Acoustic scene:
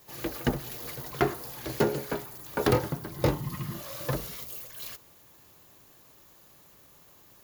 kitchen